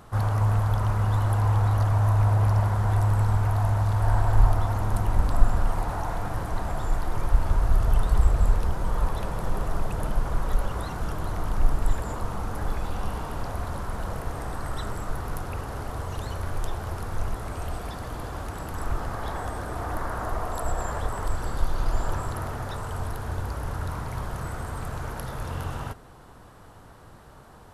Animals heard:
American Robin, Golden-crowned Kinglet, Red-winged Blackbird, Song Sparrow